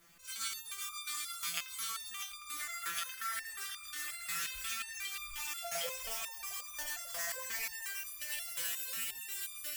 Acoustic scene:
restroom